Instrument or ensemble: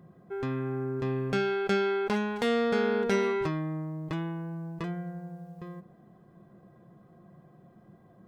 acoustic guitar